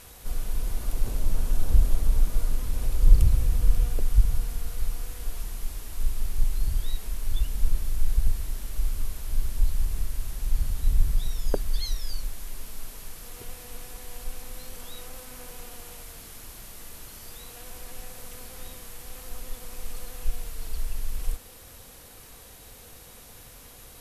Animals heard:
Hawaii Amakihi